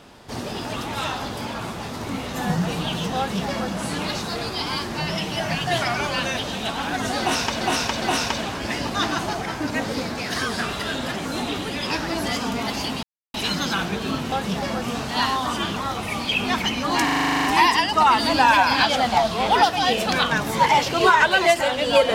Nanjing Road East to Peoples Square, Shanghai
Recorded while walking from Nanjing Road East to People's Square, Shanghai on a Canon D550.